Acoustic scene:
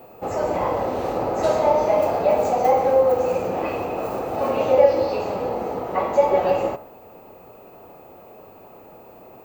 subway station